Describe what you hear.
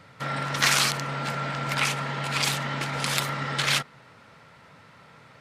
The sound of me dragging my sandals through some gravel.
Recorded in Winter Park, Colorado, United States of America, on Wednesday, July 17, 2013 by Austin Jackson on an iPod 5th generation using "Voice Memos."
For an isolated sample of the bus in the background, go to:
footsteps, gravel